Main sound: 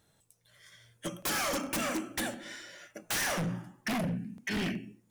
throat clearing